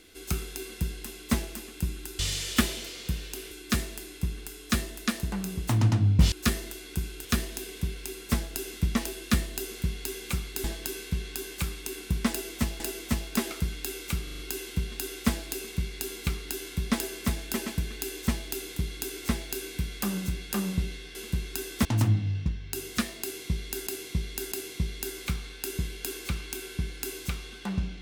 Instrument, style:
drum kit, dance